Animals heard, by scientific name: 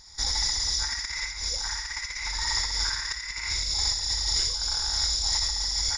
Boana albopunctata